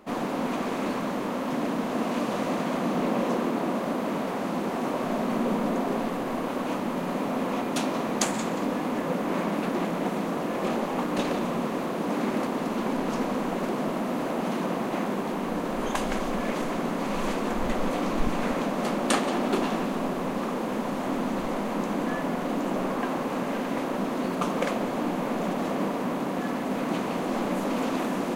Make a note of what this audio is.
HURRICANE 172 AND BWAY 103012
From 4th-story window overlooking Broadway in Manhattan.
Hurricane Sandy, early morning hours of 10/30/12.
Sounds of sustained wind, gusts, blowing garbage, banging roll-down gates, flapping (torn) awnings, blowing leaves, debris, etc.
field-recording, New-York-City, Hurricane-Sandy, wind, NYC